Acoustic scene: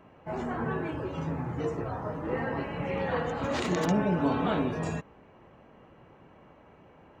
cafe